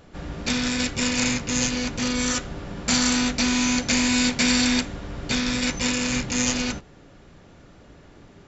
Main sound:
slide rail